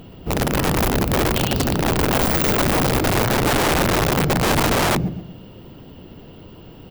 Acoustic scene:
subway